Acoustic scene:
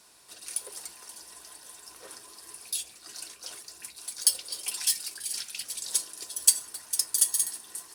kitchen